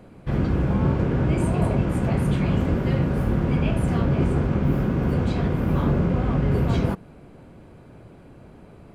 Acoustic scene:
subway